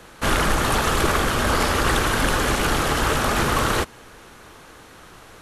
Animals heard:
American Woodcock